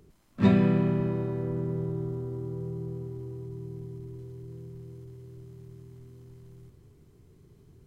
used TAB: 000220(eBGDAE)
chord, em, minor